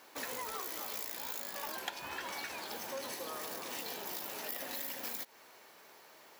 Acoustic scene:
park